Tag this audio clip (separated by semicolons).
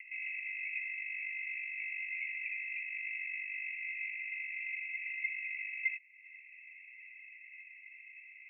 fridge; cold; refrigerator; old